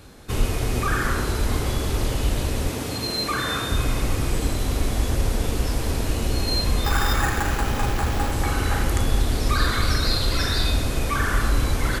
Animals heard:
Black-capped Chickadee, Common Yellowthroat, Northern Waterthrush, Red-bellied Woodpecker, Yellow-bellied Sapsucker